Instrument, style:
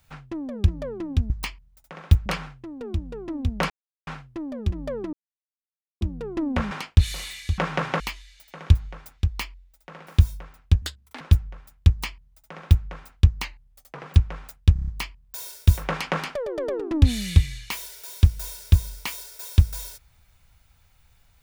drum kit, rock